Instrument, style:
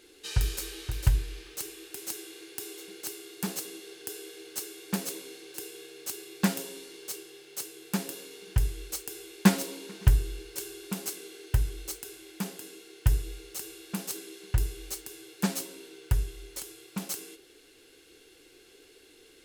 drum kit, jazz